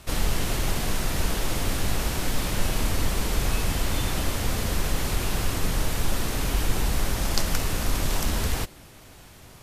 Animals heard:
Hermit Thrush